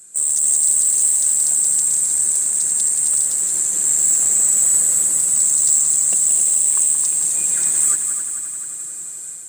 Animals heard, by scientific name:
Tamasa tristigma